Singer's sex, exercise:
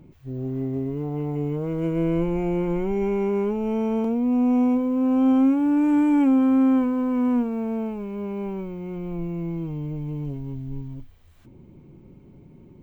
male, scales